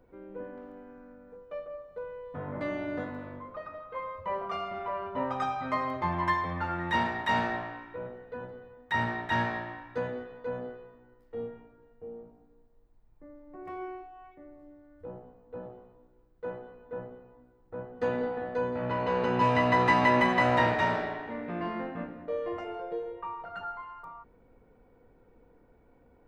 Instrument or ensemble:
solo piano